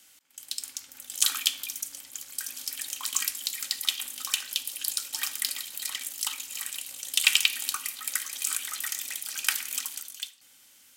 Sound of urination - Number 2
Panska, toilet